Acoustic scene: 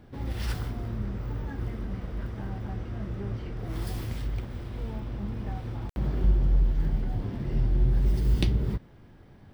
bus